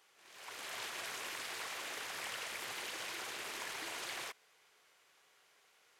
Vuolas, iso puro, vesi solisee ja kohisee.
Paikka/Place: Suomi / Finland / Kuusamo / Juuma
Aika/Date: 16.05.1978